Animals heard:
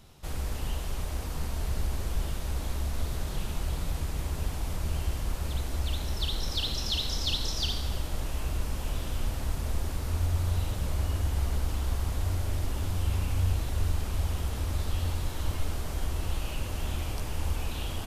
Ovenbird, Red-eyed Vireo, Scarlet Tanager